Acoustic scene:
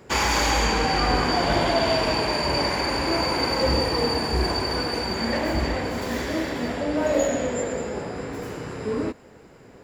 subway station